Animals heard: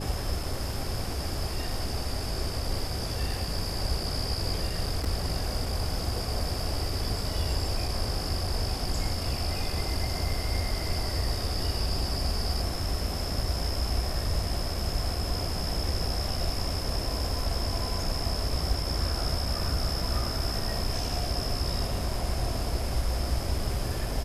American Crow, Pileated Woodpecker